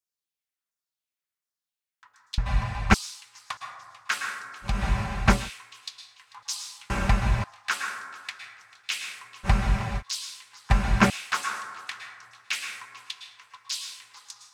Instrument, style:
drum kit, rock